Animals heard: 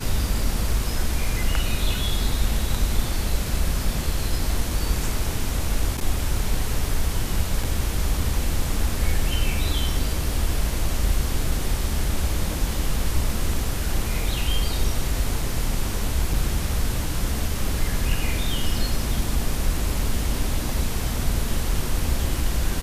Swainson's Thrush, Winter Wren